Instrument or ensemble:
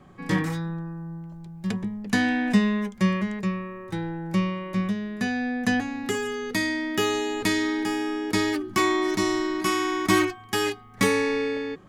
acoustic guitar